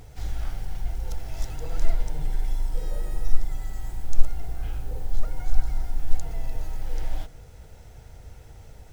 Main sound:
mosquito